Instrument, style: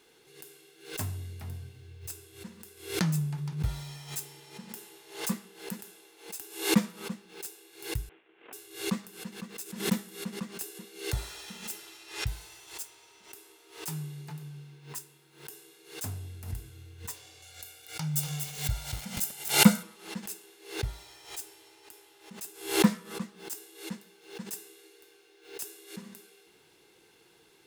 drum kit, jazz